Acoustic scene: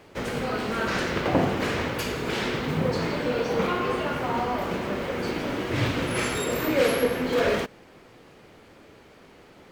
subway station